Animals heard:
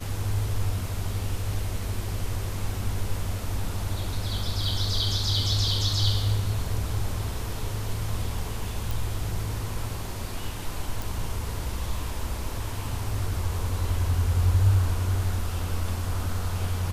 Ovenbird, Red-eyed Vireo